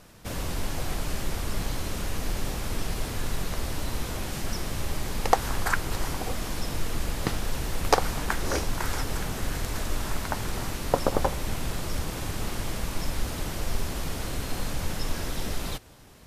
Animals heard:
Ovenbird